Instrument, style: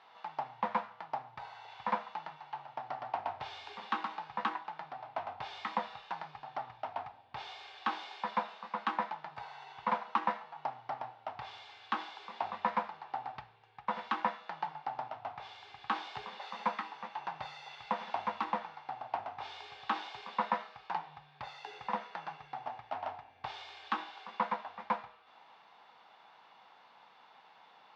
drum kit, rock